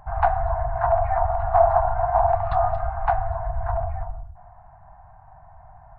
A very peculiar sound, again made by looping a sample I took out of a separate recording at the airport. You can here a tune, I think it's someone's cell phone ringing...